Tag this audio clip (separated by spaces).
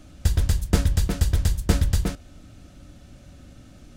heavy metal 125 drums rock bmp percussion loop real 250 short jazz beat